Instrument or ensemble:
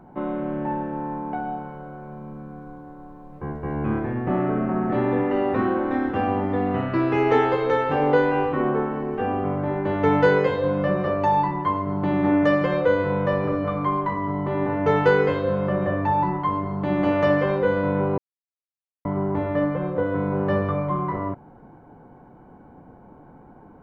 solo piano